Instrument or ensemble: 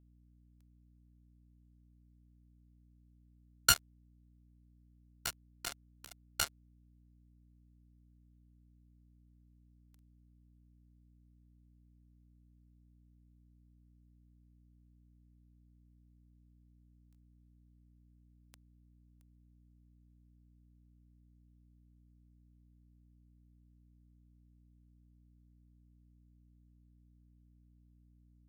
solo piano